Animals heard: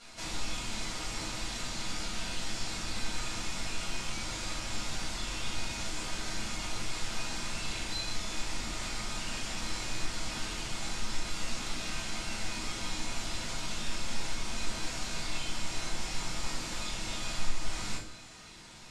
Hermit Thrush, Ovenbird, Red-eyed Vireo